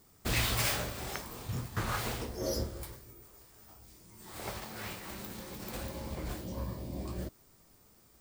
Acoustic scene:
elevator